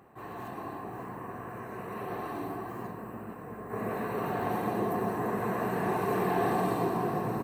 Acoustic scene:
street